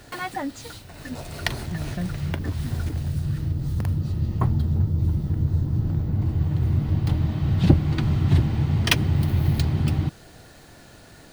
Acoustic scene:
car